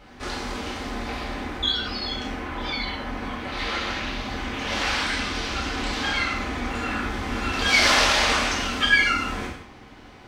waves splashing on the beach at St Anne des Monts, Quebec, with seagull screechings in background. Shure WL1823 into Fel preamp and Edirol R09 recorder